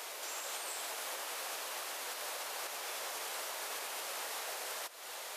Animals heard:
Black-throated Blue Warbler